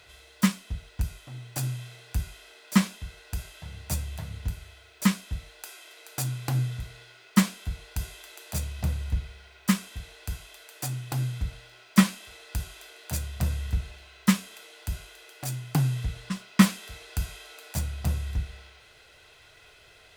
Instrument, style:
drum kit, soul